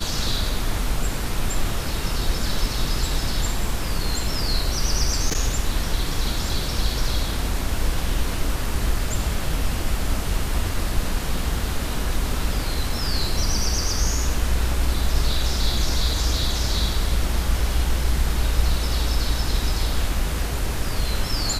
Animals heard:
Black-throated Blue Warbler, Ovenbird